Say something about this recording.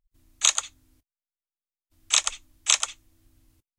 FX Camera Phone 01
A camera sound for a cellphone.
camera, fx, phone, picture, snap